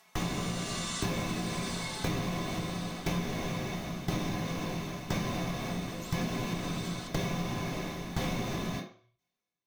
Unprocessed recordings of a drill.